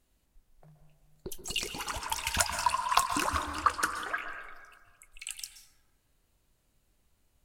2. Pouring water into a glass
Normal water being poured into a glass